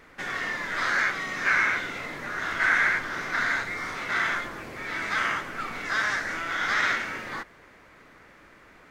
Nesting Rooks
Rooks nesting in tall trees in a wood in Gloucestershire, UK. Windy day.
Birds, Noise, Rooks, Wind, Woods, nesting